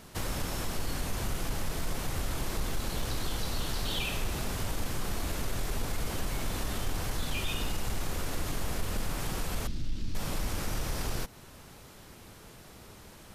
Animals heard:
Black-throated Green Warbler, Ovenbird, Red-eyed Vireo